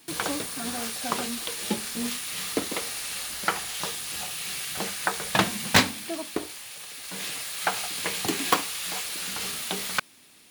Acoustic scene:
kitchen